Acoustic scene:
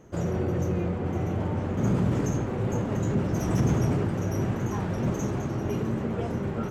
bus